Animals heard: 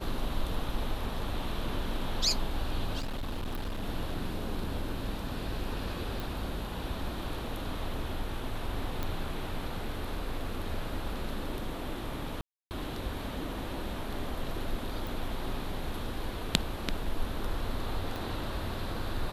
Hawaii Amakihi